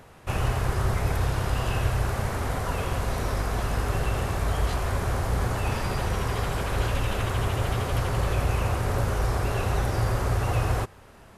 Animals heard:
Baltimore Oriole